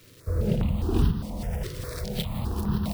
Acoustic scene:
bus